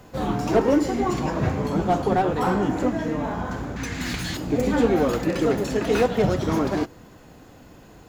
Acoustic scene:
restaurant